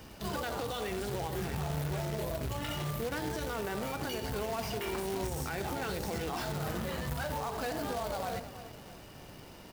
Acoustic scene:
crowded indoor